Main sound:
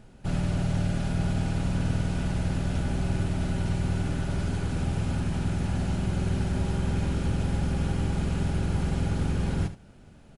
washing machine